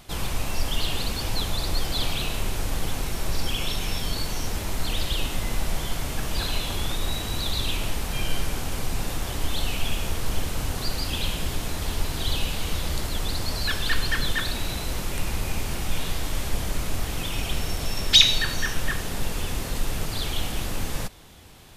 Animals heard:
American Robin, Black-throated Green Warbler, Blue Jay, Common Yellowthroat, Eastern Wood pewee, Red-eyed Vireo